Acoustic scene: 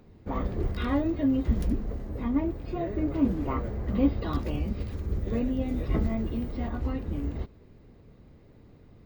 bus